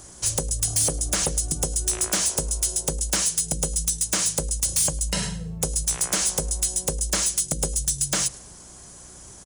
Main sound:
rooster crow